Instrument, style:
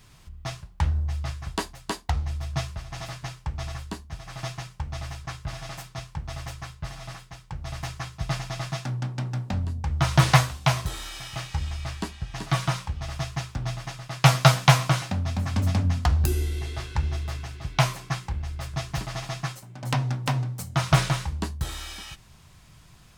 drum kit, latin